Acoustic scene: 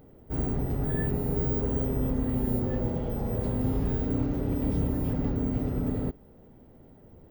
bus